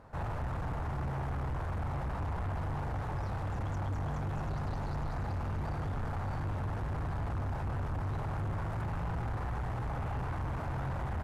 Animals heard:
American Goldfinch